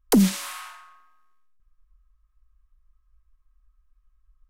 Xtrullor Snare 05 [G]
drum, snare